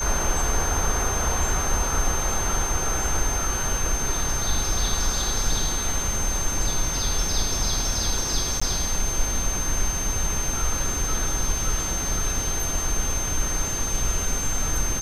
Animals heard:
Blackburnian Warbler, Ovenbird, Unknown